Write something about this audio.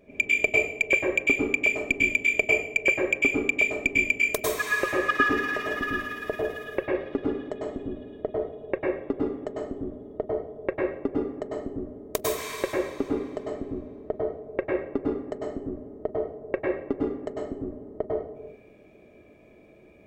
untitled-123bpm-sequence-wet
Pieces of a track I never finished, without the beat. Atmospheric. 123 beats per minute.
This is how I sequenced it originally (without the beat).
sequence, techno, minimal, loop, 123bpm, tech